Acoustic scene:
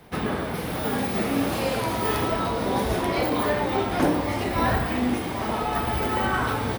cafe